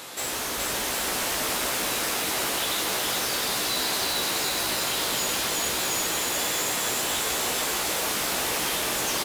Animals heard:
Mountain Chickadee, Western Tanager, Yellow-rumped Warbler